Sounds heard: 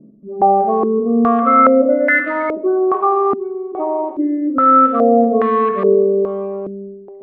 wind instrument and woodwind instrument, musical instrument, music